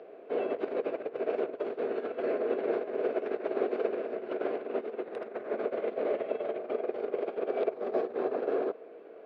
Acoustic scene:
car